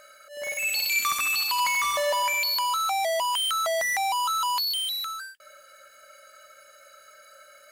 Retro Melodic Tune 12 Sound
High tone melodic tune useful for retro scenes with bells.
Thank you for the effort.
Chiptune, game, computer, loop, melody, tune, original, 8bit, retro, sample, sound, effect, school, old, melodic, cool